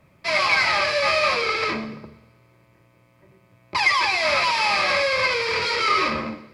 Two pick slides from my guitar. Maybe they're both useful but I like the second one more.